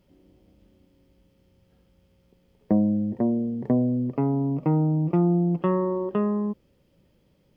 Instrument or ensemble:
electric guitar